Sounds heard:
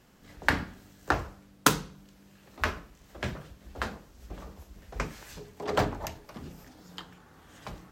footsteps, light switch, window open close